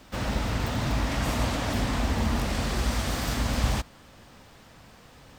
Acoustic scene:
street